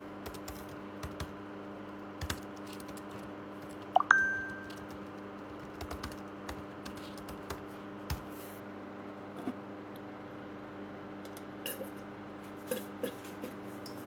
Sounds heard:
keyboard typing, phone ringing